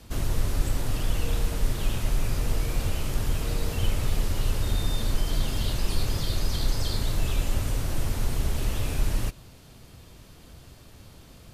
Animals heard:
American Robin, Black-capped Chickadee, Ovenbird, Red-eyed Vireo